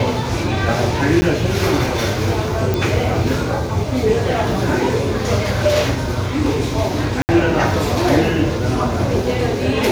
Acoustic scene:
crowded indoor